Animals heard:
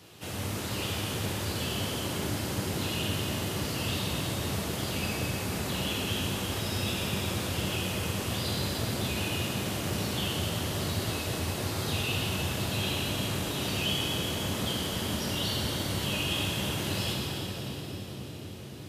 Red-eyed Vireo